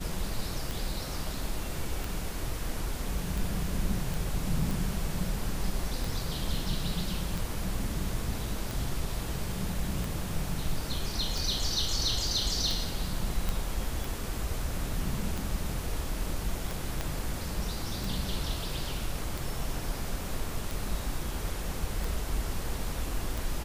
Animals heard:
Black-throated Green Warbler, Common Yellowthroat, Northern Waterthrush, Ovenbird